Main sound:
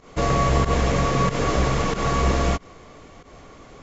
fan